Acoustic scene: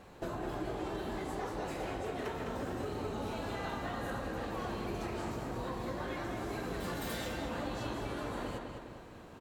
crowded indoor